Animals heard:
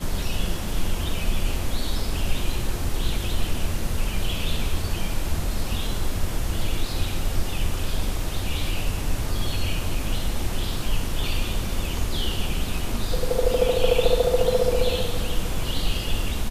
Red-eyed Vireo